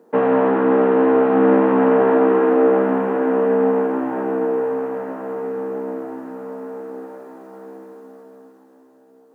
A quick inception/movie trailer horn I made in garageband by layering multiple instruments and adding some distortion.